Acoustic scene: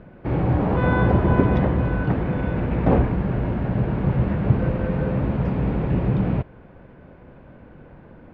subway station